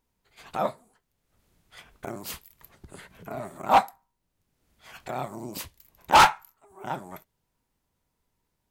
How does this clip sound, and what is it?
While I was trying to record other sounds my Yorkshire Terrier came in and got right in front of the microphone. I enticed her to bark. Funny thing is that she often will sneeze when I give her the bark command. This file is a bit of both.